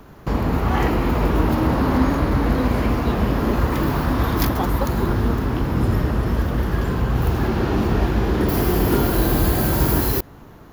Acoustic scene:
residential area